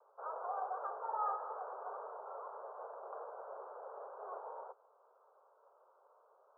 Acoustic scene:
residential area